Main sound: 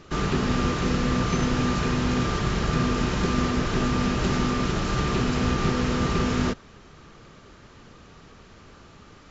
slide rail